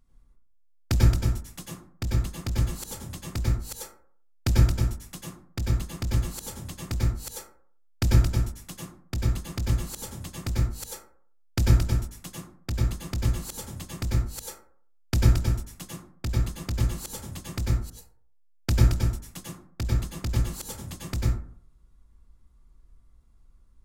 Breakcorey loops recorded around 270 Miles Per Hour. Took a few
breakbeats into Zero X beat creator and exported each piece (slice it
breakcore, drums, jungle